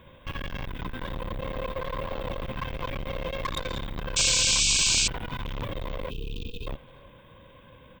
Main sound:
mosquito